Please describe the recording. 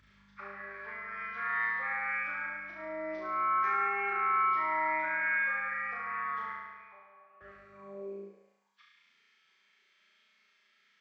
Sax Alto - G minor
Part of the Good-sounds dataset of monophonic instrumental sounds.
instrument::sax_alto
note::G
good-sounds-id::6835
mode::natural minor
sax, scale, neumann-U87, good-sounds, alto, Gminor